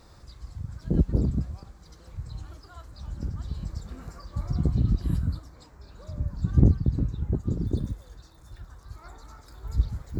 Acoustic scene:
park